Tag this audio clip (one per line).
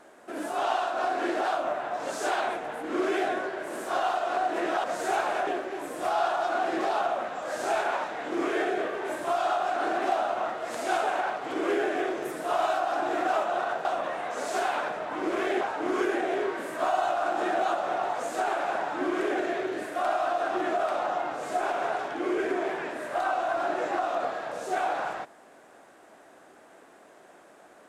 arab
crowd
field-recording
Protest
spring